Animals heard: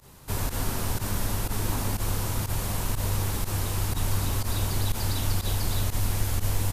Ovenbird